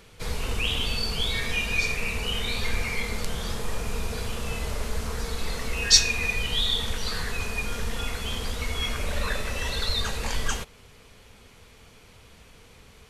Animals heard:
Hawaii Amakihi, Red-billed Leiothrix